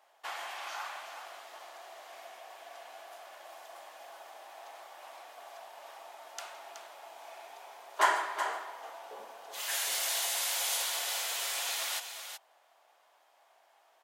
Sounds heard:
running water, toilet flushing